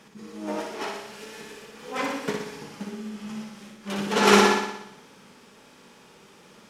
chaise glisse6
dragging a wood chair on a tiled kitchen floor
furniture, floor, wood, tiled, chair, squeaky, dragging